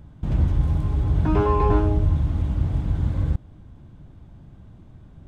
LNER Azuma Call for Aid
The sound played on LNER Azuma trains in the UK when the Call for Help button is pressed in one of the onboard toilets.
alarm, alert, effect, help, jingle, ring, tone, train